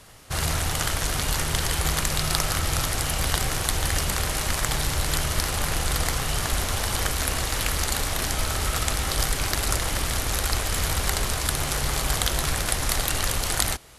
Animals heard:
Canada Goose